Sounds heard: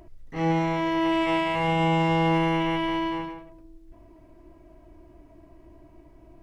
bowed string instrument, musical instrument, music